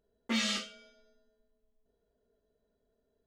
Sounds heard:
gong, percussion, musical instrument, music